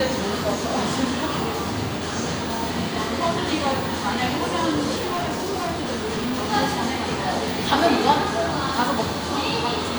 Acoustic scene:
crowded indoor